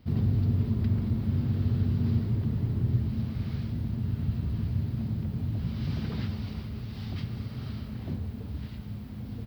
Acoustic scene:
car